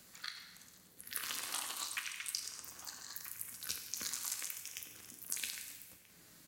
Recorded myself squishing up some pumpkin guts with a rode m5